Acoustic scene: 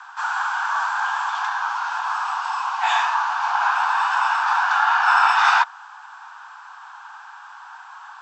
residential area